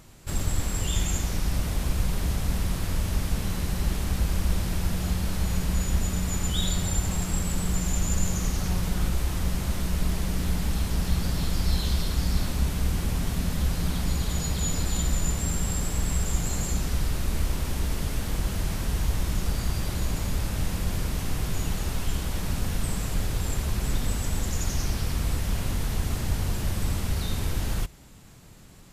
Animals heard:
Black-throated Green Warbler, Blue-headed Vireo, Golden-crowned Kinglet, Ovenbird